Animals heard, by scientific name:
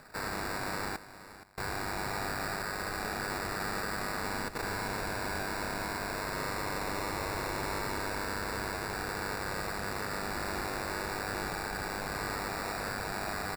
Ruspolia nitidula